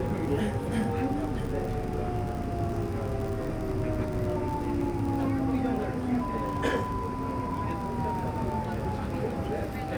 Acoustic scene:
subway